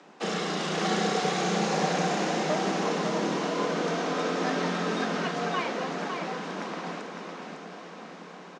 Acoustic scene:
residential area